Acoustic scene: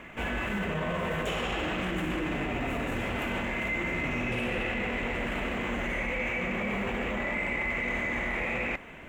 subway station